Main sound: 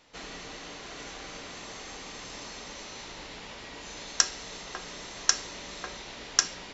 valve